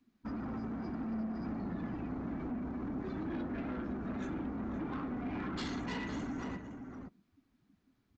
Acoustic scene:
cafe